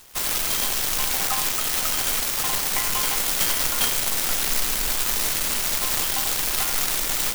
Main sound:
cowbell